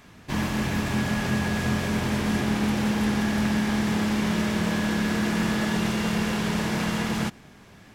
snow blower pass by Montreal, Canada
blower, by, pass, snow